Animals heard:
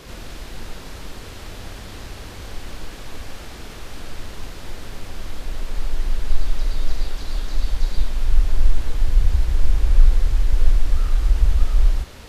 Ovenbird